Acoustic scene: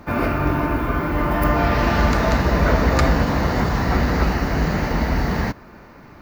residential area